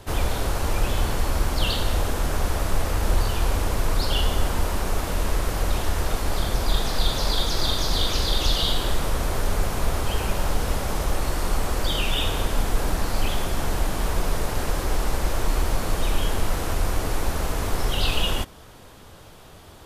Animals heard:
Ovenbird, Red-eyed Vireo